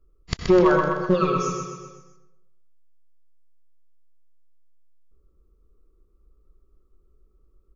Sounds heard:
speech, human voice